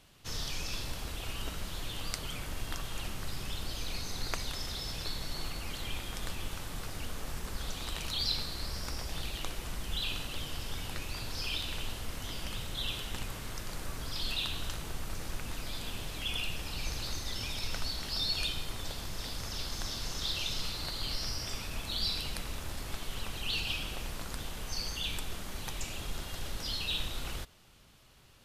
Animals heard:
American Crow, Black-throated Blue Warbler, Indigo Bunting, Ovenbird, Red-eyed Vireo, Wood Thrush